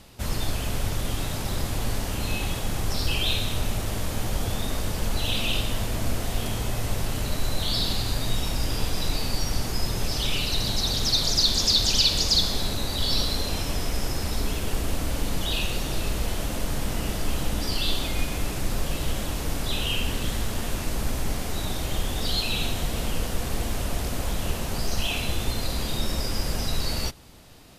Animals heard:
Eastern Wood pewee, Ovenbird, Red-eyed Vireo, Winter Wren